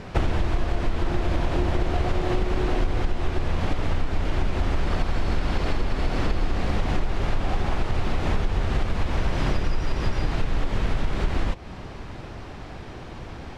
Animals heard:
Dark-eyed Junco, Yellow-rumped Warbler